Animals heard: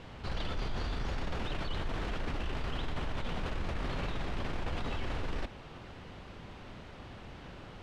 Indigo Bunting, Red-eyed Vireo